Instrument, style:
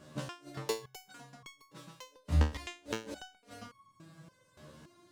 drum kit, funk